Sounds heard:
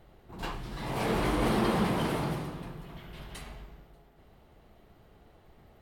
sliding door, door, domestic sounds and home sounds